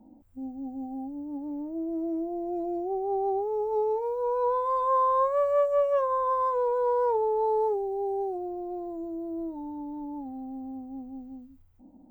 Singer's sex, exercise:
male, scales